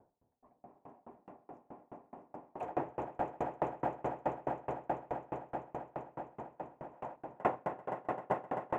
Sounds recorded from a prision.